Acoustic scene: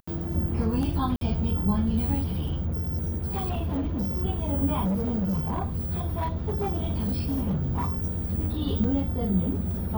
bus